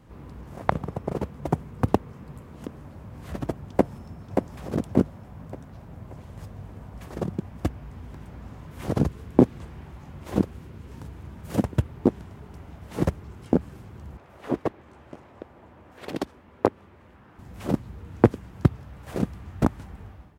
Snow footsteps recorded on Tascam DR60d and Rode NTG-3.